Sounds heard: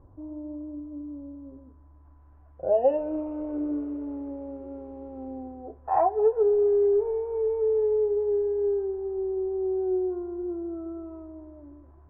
dog, domestic animals and pets, animal